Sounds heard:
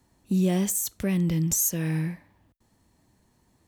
female speech and woman speaking, speech, human voice